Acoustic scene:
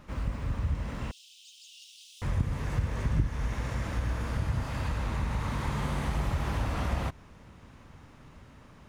street